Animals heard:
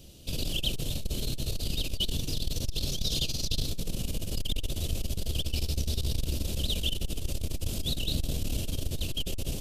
Black-throated Blue Warbler, Ovenbird, Red-eyed Vireo